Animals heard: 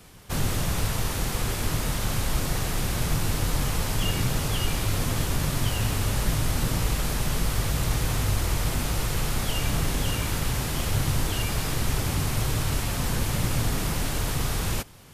American Robin